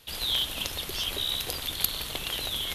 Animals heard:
Eurasian Skylark, Hawaii Amakihi